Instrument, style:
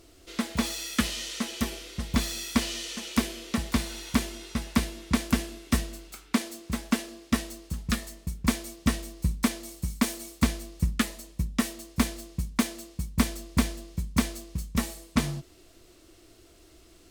drum kit, jazz